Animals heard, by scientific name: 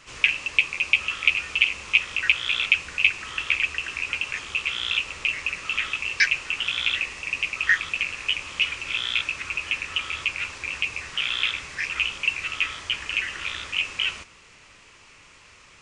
Boana bischoffi, Scinax perereca, Sphaenorhynchus surdus